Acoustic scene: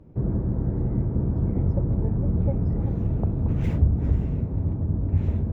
car